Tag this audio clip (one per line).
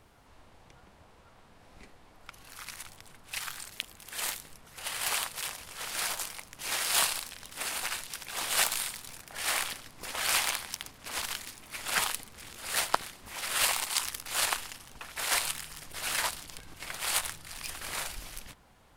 fall
leaves
trees